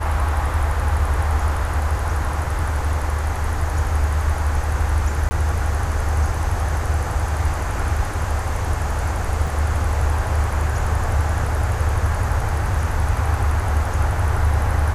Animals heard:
Northern Cardinal